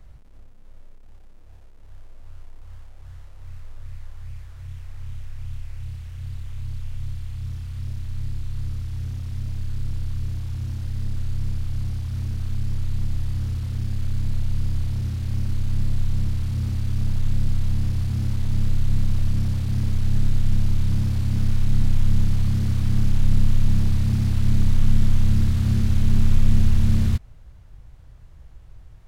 long sweep up fx 2
long sweep up fx usefull for film music or sound design. Made with the synth Massive, processed in ableton live.
Enjoy my little fellows
ambient, atmosphere, effect, electronic, fx, long, noise, pad, sci-fi, sfx, sound-design, strange, sweep, synth, tension, up, uplifter, white